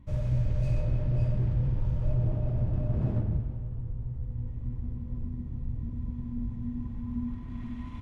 bottle blow processed
I recorded the sound of myself blowing into an empty glass kombucha bottle in various ways. I then processed through ableton's simpler, added compression, reverb and EQ
Mic: Blue Yeti
DAW: reaper + ableton
blowing, eerie, wind, blow, fx, bottle-blow, processed, effect, effects, sound-design, glass-bottle, experiemental